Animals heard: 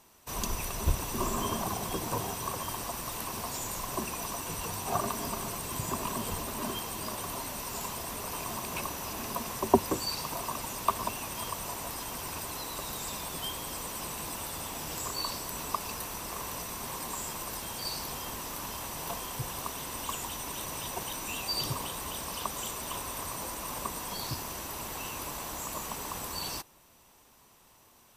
Gray Apalis, Spectacled Weaver